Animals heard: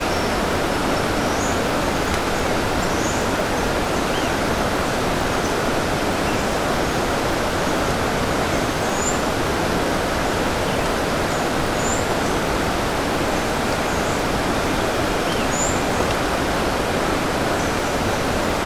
Buff-throated Saltator